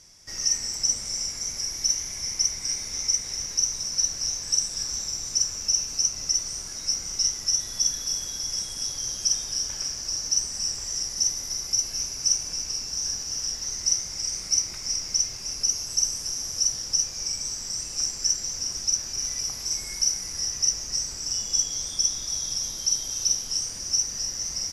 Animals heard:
Amazonian Grosbeak, Black-faced Antthrush, Cinnamon-rumped Foliage-gleaner, Cinnamon-throated Woodcreeper, Hauxwell's Thrush, Olivaceous Woodcreeper, Plumbeous Antbird